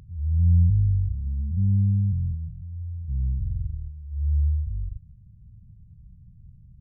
Hungry As a Lion
My poor tummy won't stop grumbling! Oooooouuugh! I need food! My stomach really needs it now, and it has been 235 hours now. But I decided to wait a while longer. I don't know how long I'm going to take this starving moment, but my angry stomach is getting more hungrier as a lion!
belly, borborygmi, borborygmus, females, growl, growling, growls, grumble, grumbles, grumbling, humans, hungry, moan, moaning, moans, recording, roar, roaring, roars, rumble, rumbles, rumbling, sound, soundeffect, sounds, starvation, starving, stomach, tummy